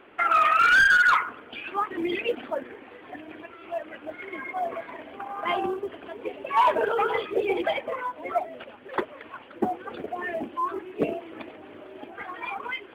playground Saint-Guinoux
Schoolbell of Saint-Guinoux